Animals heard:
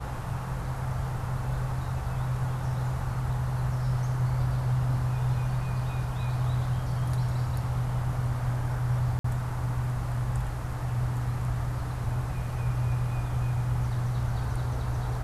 American Goldfinch, Tufted Titmouse, unidentified bird